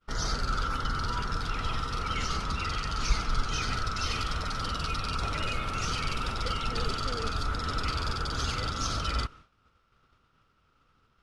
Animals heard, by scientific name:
Magicicada cassini